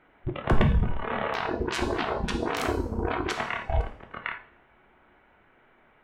13. Quirkly spittle noise.
noise, processed, electronic